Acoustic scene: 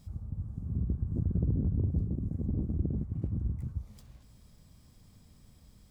car